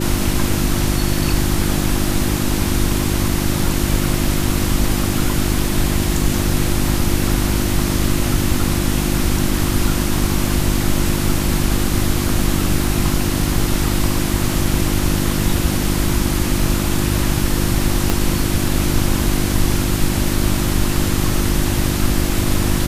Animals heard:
Black-throated Green Warbler